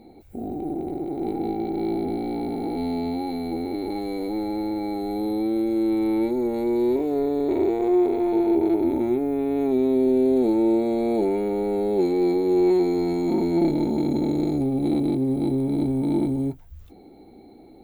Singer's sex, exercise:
male, scales